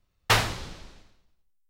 Nord Drum SD 2
Nord Drum mono 16 bits SD_2
Drum, SD2, Nord